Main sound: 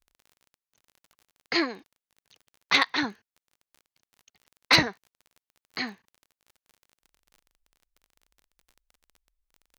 throat clearing